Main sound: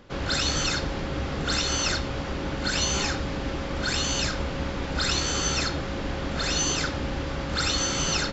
slide rail